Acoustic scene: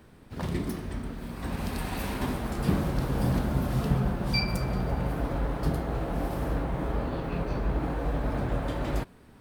elevator